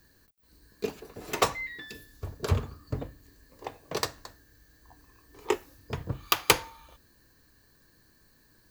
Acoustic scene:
kitchen